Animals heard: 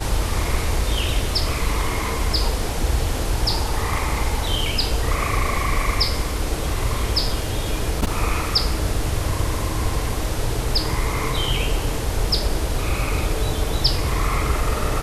Eastern Phoebe, Yellow-throated Vireo